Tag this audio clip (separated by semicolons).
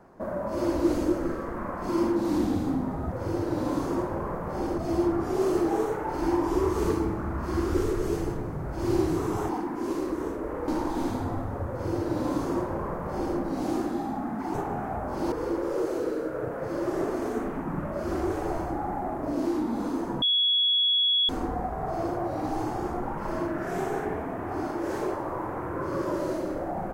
sam; pm